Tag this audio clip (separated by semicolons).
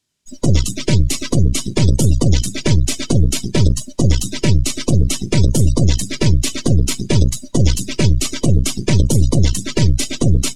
90s; Amen; Bass; Break; Breakbeat; Breaks; Dance; Drum; Drums; Early; House; Jungle; loop; n; Old; Rave; School; Techno